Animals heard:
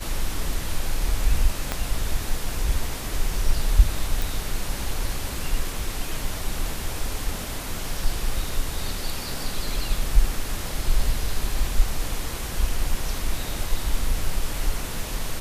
American Robin, Mountain Chickadee, Yellow-rumped Warbler